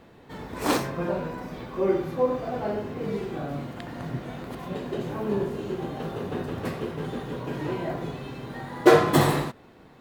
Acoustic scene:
cafe